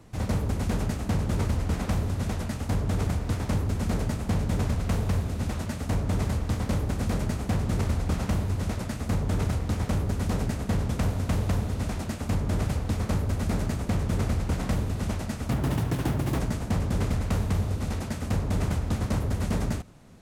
In an totalitarian state you're on the run. People snitch on your position both through security cameras and eye sight. You cannot hide anywhere. You cannot trust anyone. Everyone is your enemy although they have no guns.
This drumloop consists of 4 parts, each part adds a new drumloop to the overall sound. Last half of the part has a military bassdrum added for extra flavour.